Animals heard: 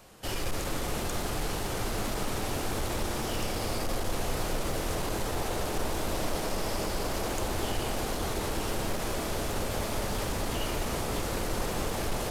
American Robin, Orange-crowned Warbler